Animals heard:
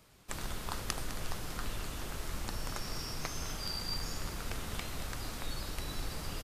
Black-throated Green Warbler, Winter Wren